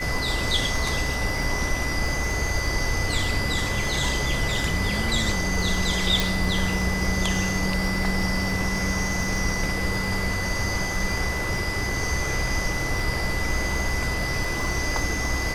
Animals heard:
Boat-billed Flycatcher